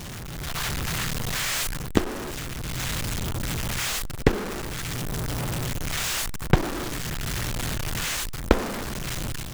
LANDING ON GRASS
This sound I record with Zoom H6. I recorded a landing on the grass